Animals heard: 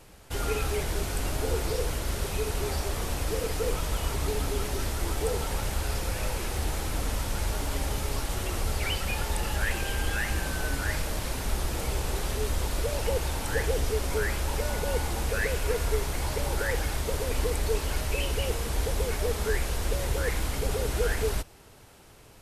Red-eyed Dove, Slate-colored Boubou